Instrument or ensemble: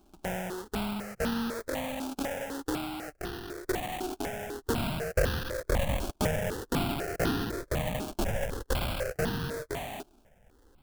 electric guitar